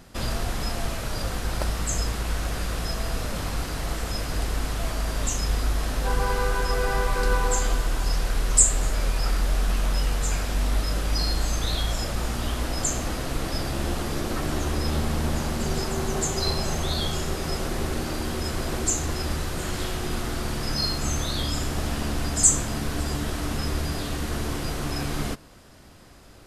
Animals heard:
Rufous-capped Warbler